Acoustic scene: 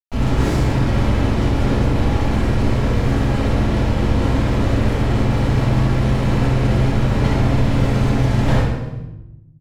car